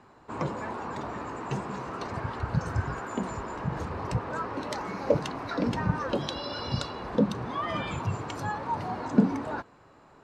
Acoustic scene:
park